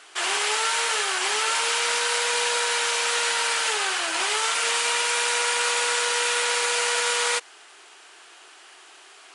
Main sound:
power saw